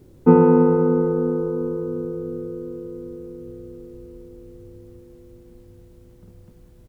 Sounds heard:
acoustic guitar, strum, guitar, plucked string instrument, musical instrument, music